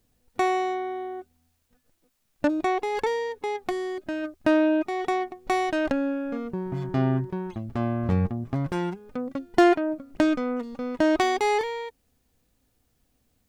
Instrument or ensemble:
acoustic guitar